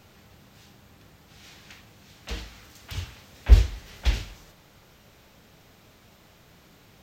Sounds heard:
footsteps